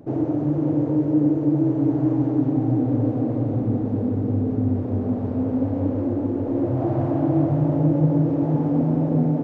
Halloween - Graveyard At Night Howling Wind
wind howling through graveyard at night
Halloween, eerie, scary, night, graveyard, howling, wind